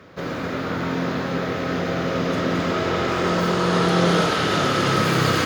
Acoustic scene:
residential area